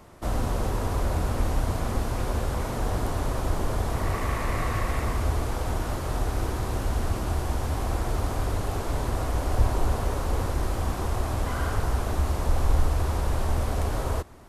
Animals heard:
Red-bellied Woodpecker, unidentified bird